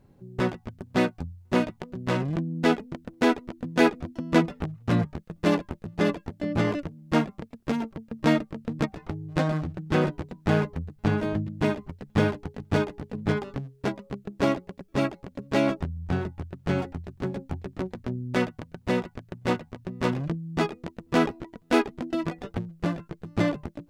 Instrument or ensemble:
acoustic guitar